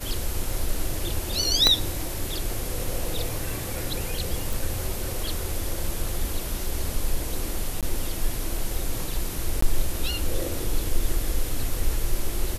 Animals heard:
Erckel's Francolin, Hawaii Amakihi, House Finch